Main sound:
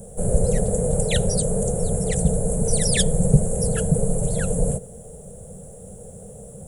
bird chirp